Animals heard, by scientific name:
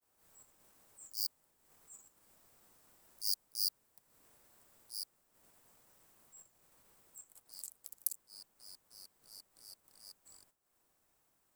Eumodicogryllus bordigalensis